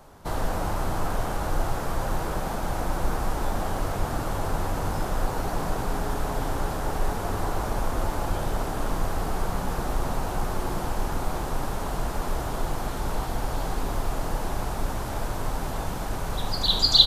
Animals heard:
Ovenbird